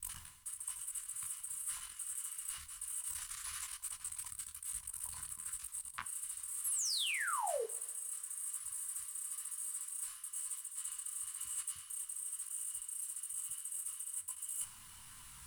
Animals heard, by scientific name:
Tettigonia viridissima